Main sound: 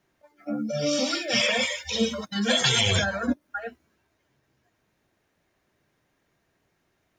sniff